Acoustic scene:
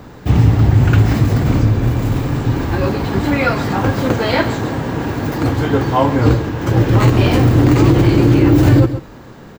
bus